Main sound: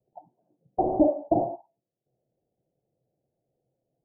cough